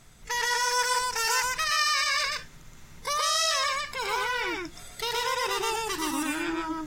Kazoo Virtuoso Cartoon Kevin in front of a cheap Radio Shack clipon condenser with studio effects, awesome!